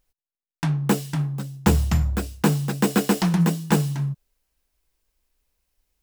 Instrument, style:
drum kit, rock